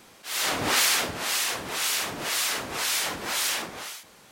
Sounds like something constantly sweeping back and forth.
Created using Chiptone by clicking the randomize button.